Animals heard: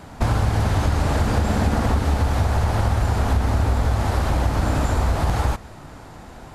unidentified bird